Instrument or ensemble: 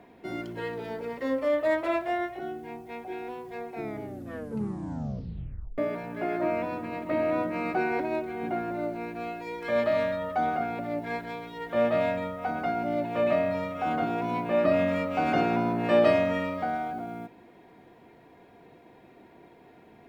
accompanied violin